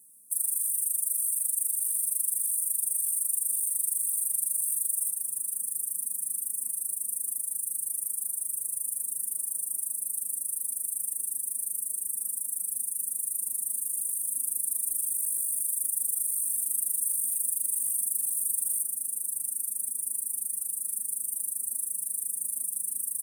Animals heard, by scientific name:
Tettigonia cantans